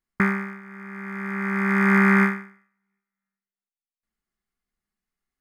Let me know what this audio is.
This is one of a multisapled pack.
The samples are every semitone for 2 octaves.
noise, pad, swell, tech